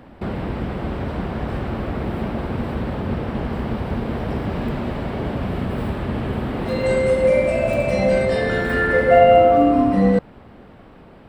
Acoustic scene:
subway station